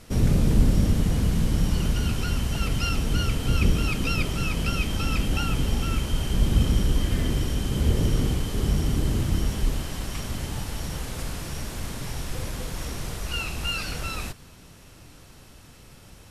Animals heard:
Brown Jay